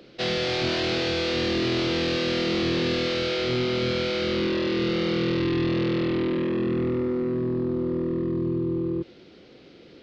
01 Dist guitar power e long
Long e power chord - Distorted guitar sound from ESP EC-300 and Boss GT-8 effects processor.